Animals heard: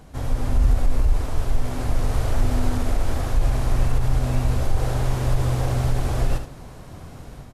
Tufted Titmouse